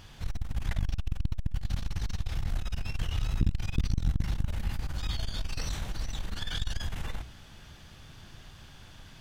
Birds & Thunder 3
I love it when it rains and thunders. Recorded from my back yard (under a veranda). The sounds of parrots and other birds can be heard as the thunder storm rolls in. Recording chain: AT3032 stereo mics (50 cm spacing) - Edirol R44 (digital recorder).
atmosphere, bang, birds, boom, field-recording, nature, parrots, rain, storm, thunder, weather